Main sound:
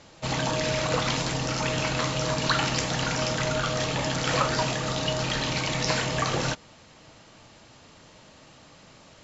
pump